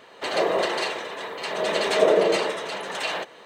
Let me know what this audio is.
GGB 0406 ChainLink SEW N
Contact mic recording of an upright guard-rail post with attached chain link fence on the Golden Gate Bridge in San Francisco, CA, USA near the southeast pedestrian approach, next to the last concrete pylon. Recorded August 20, 2020 using a Tascam DR-100 Mk3 recorder with Schertler DYN-E-SET wired mic attached to the cable with putty. Normalized after session.
chain-link, contact-mic, contact-microphone, DR-100-Mk3, DYN-E-SET, metal, Schertler, Tascam, wikiGong